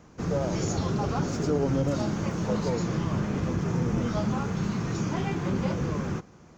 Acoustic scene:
subway